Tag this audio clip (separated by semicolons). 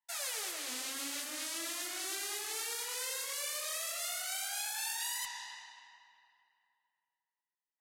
179BPM; Bass; Beat; DnB; Dream; Drum; DrumAndBass; DrumNBass; Drums; dvizion; Fast; Heavy; Lead; Loop; Melodic; Pad; Rythem; Synth; Vocal; Vocals